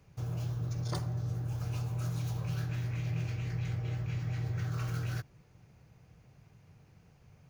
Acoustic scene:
restroom